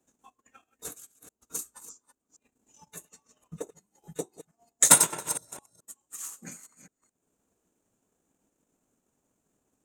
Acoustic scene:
kitchen